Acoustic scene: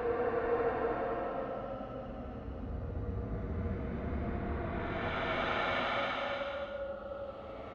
kitchen